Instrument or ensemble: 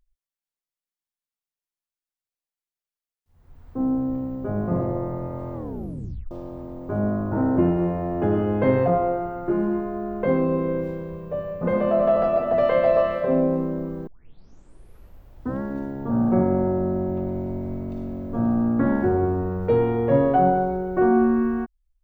solo piano